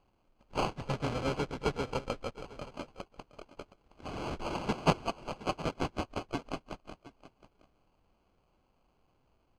Evil Laugh 4
cackle, demented, evil, halloween, laugh, maniacal